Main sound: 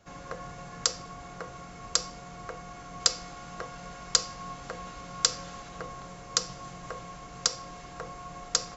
valve